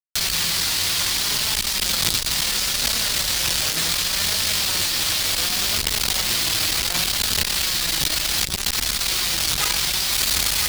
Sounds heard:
rain, water